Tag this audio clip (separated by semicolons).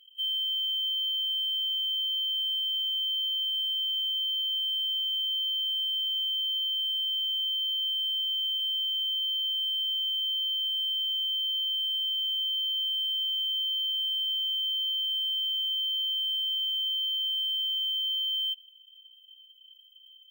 ear; ears; hearing; impaired; impairment; noise; ringing; sound; tinnitus; white